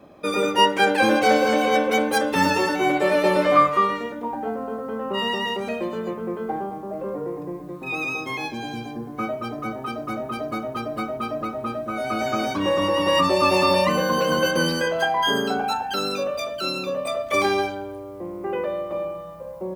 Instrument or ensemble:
accompanied violin